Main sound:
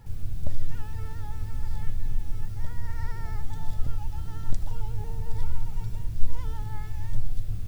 mosquito